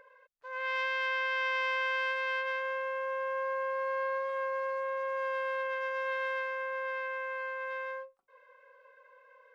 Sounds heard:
trumpet, brass instrument, musical instrument, music